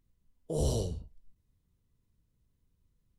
Exclamation of "Ohhh!" in sort of disagreeing way.
sfx, disagree, gamesound, effects, sound-design, sounddesign, short, vocal, strange, man, cartoony, foley, shout